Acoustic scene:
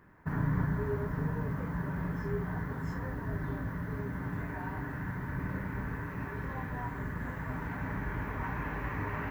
street